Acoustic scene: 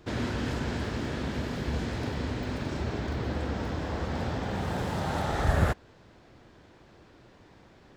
street